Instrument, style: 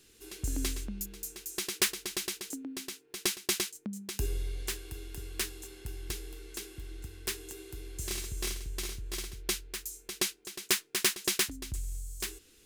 drum kit, latin